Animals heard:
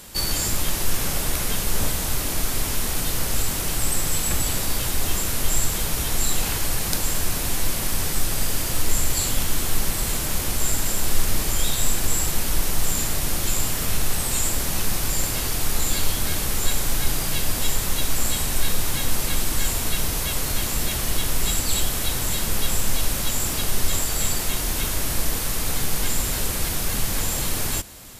Black-throated Green Warbler, Golden-crowned Kinglet, Red-breasted Nuthatch